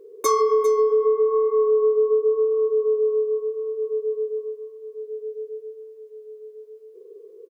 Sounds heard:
chink and clink, glass